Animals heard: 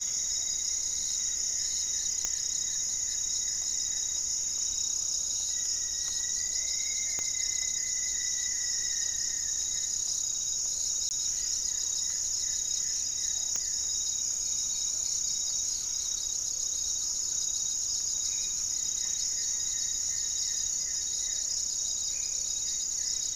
Black-faced Antthrush, Goeldi's Antbird, Plumbeous Pigeon, Rufous-fronted Antthrush, Thrush-like Wren, unidentified bird